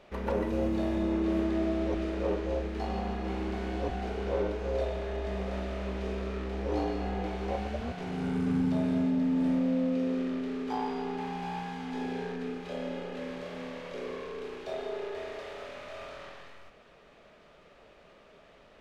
A seamless loop from my collab entry for Dare 32 while it is still work-in-progress.
Created in Ableton Live. Volume envelope applied in Audacity to correct volume balance.
Using the following sounds:
- From Thalamus sample library
Clicks & Keys_Clavicordio - String effect 9
- From Luckilittleraven
Didgeridoo samples